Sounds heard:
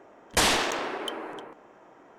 gunshot and gunfire, explosion